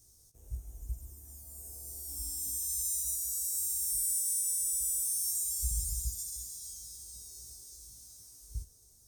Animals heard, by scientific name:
Neotibicen canicularis